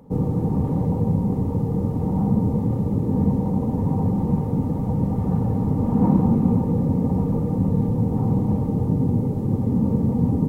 (GF) Metal wire fence vibrating in the wind
I attached a Geofon to a metallic fence securing a radar installation in Paljassaare Estonia. You can hear a lot of wind affecting the overall structure, making it vibrate.
Careful with clipping! In the end I hit the metal a few times to check on the resonance.
Recorded on a MixPre6 with a lowcut at 160Hz on high gain, so you can hear some noisefloor from the recorder.
hits, geofon, wind, contact, rumble, metal